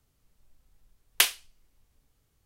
Slap to the Face
A hard slap sound
Attack, Face, Fight, Hit, Slap